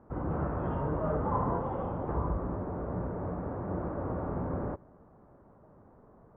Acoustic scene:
subway